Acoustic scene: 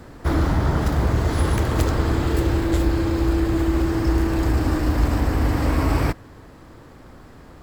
street